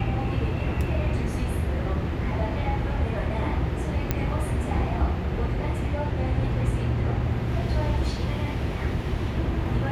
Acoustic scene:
subway